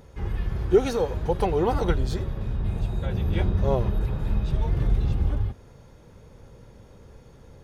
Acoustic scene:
car